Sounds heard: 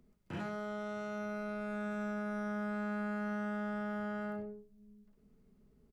bowed string instrument, musical instrument, music